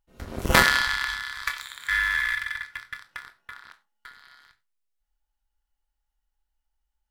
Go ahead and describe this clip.
Attacks and Decays - Single Hit 4
Very similar to "Single Hit 3" with a brighter high-end. Band-pass like timbre with very short attack followed by long processed decay tail. Very slow AM (sub-audio frequency) applied throughout.
synthetic, spectral, experimental, electronic, hit, sfx